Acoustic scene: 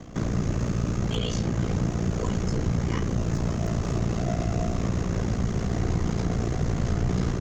subway